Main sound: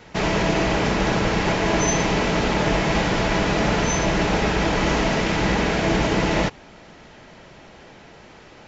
fan